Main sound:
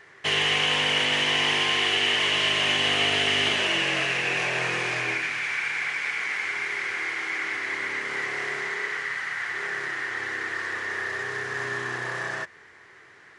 power saw